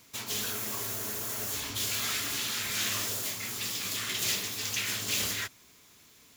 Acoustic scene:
restroom